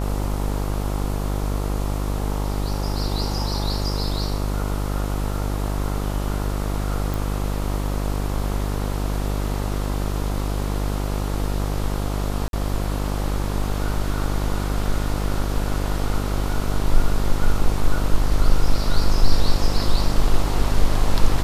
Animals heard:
American Crow, Common Yellowthroat